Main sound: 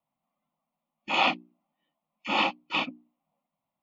sniff